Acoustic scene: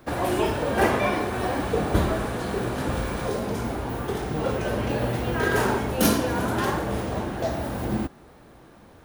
cafe